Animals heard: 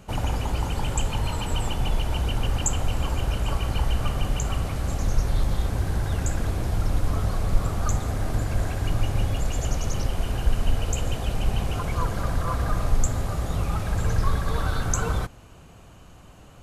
Black-capped Chickadee, Canada Goose, Northern Cardinal, Northern Flicker